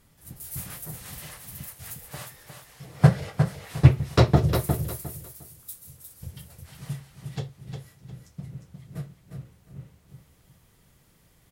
Coat hangers dropped on a hardwood floor. Recorded with a Zoom H1.
clothes, Foley-recording, indoors